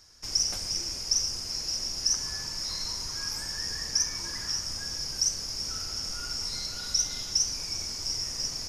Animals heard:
Dusky-capped Greenlet, Hauxwell's Thrush, Thrush-like Wren, White-throated Toucan, Wing-barred Piprites